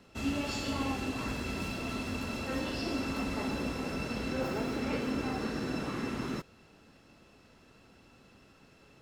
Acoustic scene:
subway station